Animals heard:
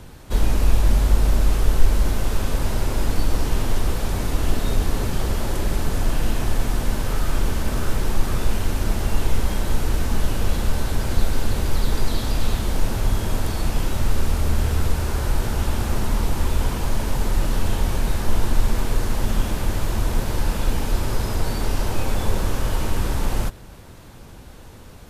Black-throated Green Warbler, Ovenbird, Red-eyed Vireo